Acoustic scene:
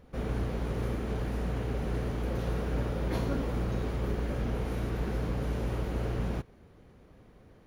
subway station